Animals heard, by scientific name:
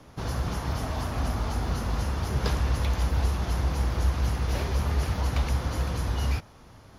Cryptotympana takasagona